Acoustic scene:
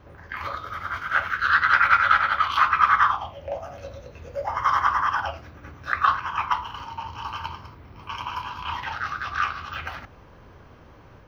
restroom